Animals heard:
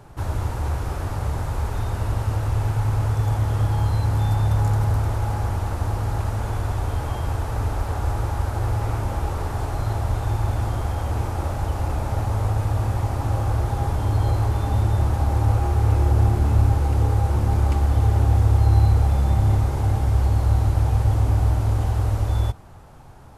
Black-capped Chickadee